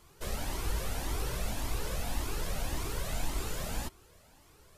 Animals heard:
Golden-crowned Kinglet